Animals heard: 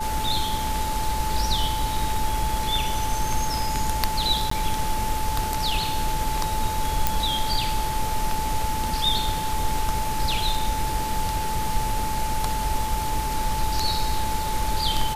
Black-throated Green Warbler, Blue-headed Vireo